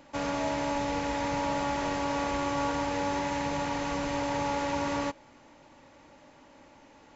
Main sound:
fan